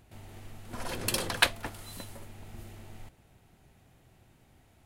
cashbox small market
Atmo in small market
Recorded on ZOOM H4N
asian, market, small, sound